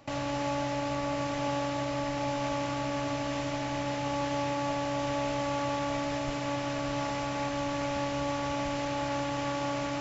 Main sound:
fan